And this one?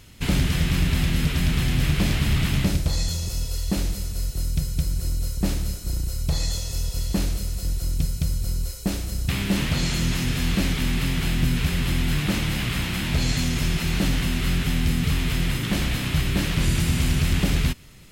a short crapy death metal track i recorded in drop A tuning.
Have fun
groove, metal, vocals